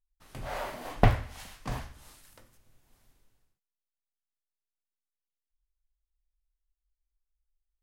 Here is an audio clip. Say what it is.
moving a chair on a wooden floor
eating, drinking, Czech, chair, furniture, canteen, wood, Pansk, CZ, floor, drink, food, Panska